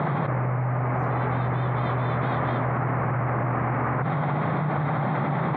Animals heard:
Black-capped Chickadee